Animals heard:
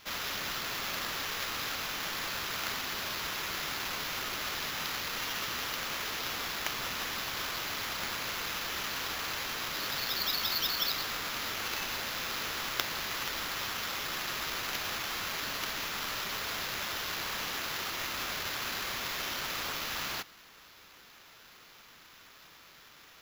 Hermit Thrush, Yellow-rumped Warbler